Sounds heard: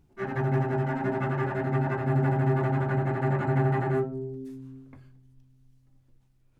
bowed string instrument, musical instrument, music